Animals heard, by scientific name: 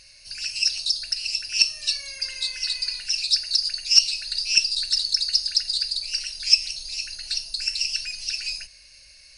Dendropsophus minutus, Dendropsophus nanus, Leptodactylus podicipinus, Physalaemus albonotatus